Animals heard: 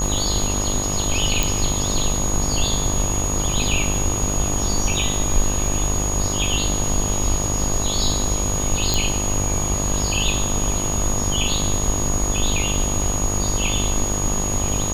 Ovenbird, Red-eyed Vireo